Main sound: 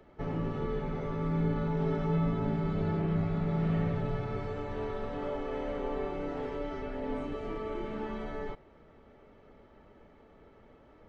violin